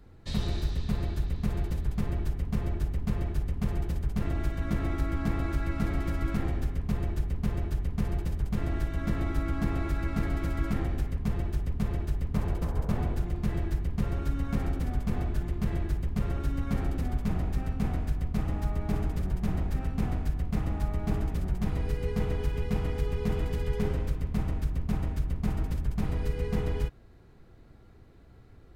Lurker of the Depths (Cinematic Music)
Made 100% on LMMS Studio.
Instruments: Strings, drums, brushes, choir, crash.
ACTION, ADVENTURE, CHASE, CINEMATIC, EPIC